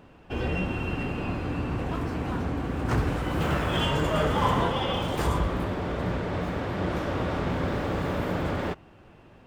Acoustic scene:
subway